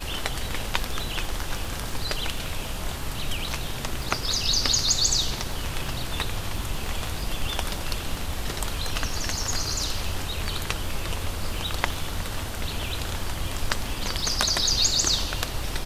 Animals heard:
Chestnut-sided Warbler, Red-eyed Vireo